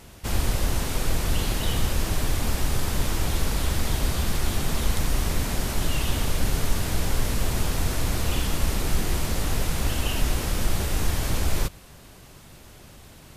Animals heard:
Ovenbird, Red-eyed Vireo